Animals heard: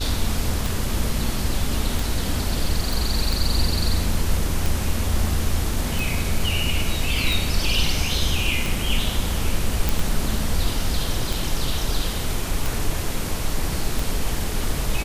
American Robin, Black-throated Blue Warbler, Ovenbird, Pine Warbler, Scarlet Tanager